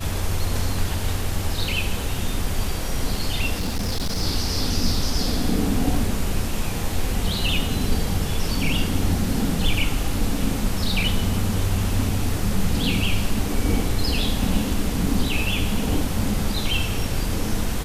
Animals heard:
Black-throated Green Warbler, Hermit Thrush, Ovenbird, Red-eyed Vireo